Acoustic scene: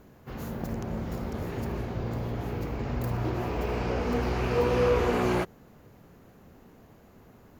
street